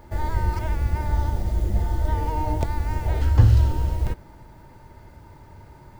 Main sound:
mosquito